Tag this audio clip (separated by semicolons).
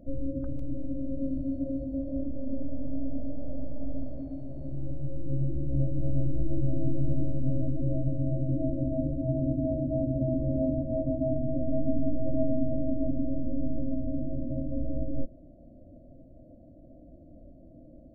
ambient; drone; loop; space; wind